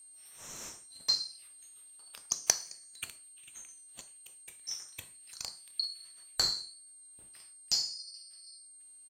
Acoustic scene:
restroom